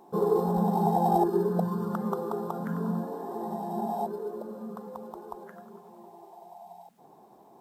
Echo Pad Lofi
Ran my original sample thru RC20, tweaked some knobs, added eq for the lofi touch.
I believe i Used my personal rc20 preset to give it the crunch. I followed up with this resample using my lotus echo pad.
creation, design, dream, effects, gigantic, lofi, lofisample, pad, rc20, reverb, sound, sounddesign, space, tech